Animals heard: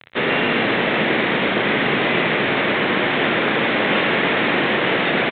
Black-throated Green Warbler